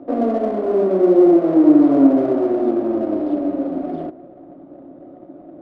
An air raid siren test in Israel . Some birds got really excited ! Recorded with AT822 mic , FR2LE recorder , and edited with Protools LE .